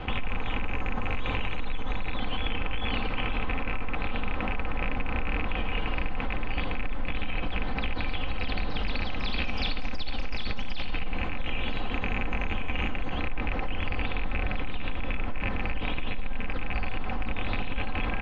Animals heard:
Black-and-white Warbler, Ovenbird, Red-eyed Vireo, Scarlet Tanager, Veery